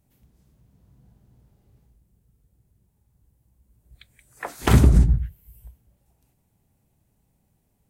Fall on carpet
The sound of a person falling onto a carpet.
carpet, down, fall, falling, floor, onto